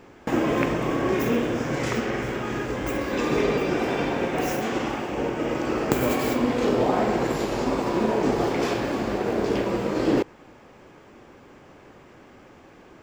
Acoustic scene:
crowded indoor